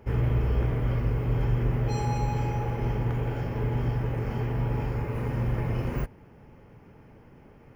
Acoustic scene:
elevator